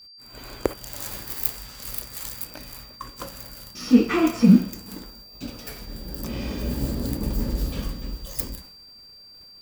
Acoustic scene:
elevator